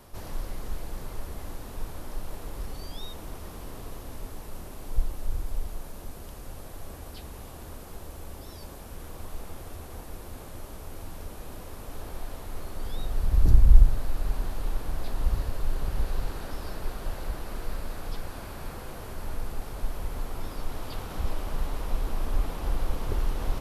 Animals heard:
Hawaii Amakihi